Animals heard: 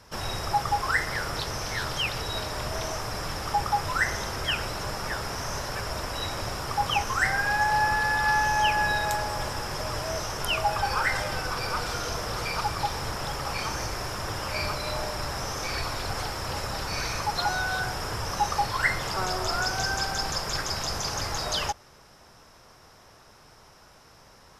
Tawny-flanked Prinia